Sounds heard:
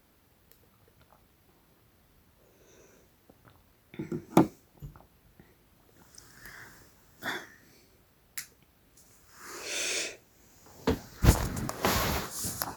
light switch